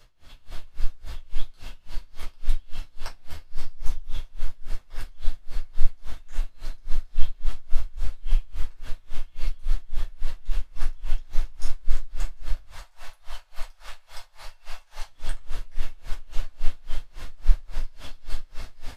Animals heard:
Black-throated Blue Warbler, Eastern Wood pewee, Red-eyed Vireo